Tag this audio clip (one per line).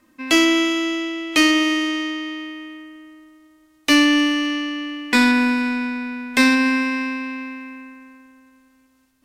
ending
movie
game
film
sad
animation
video
bad
blackout
video-game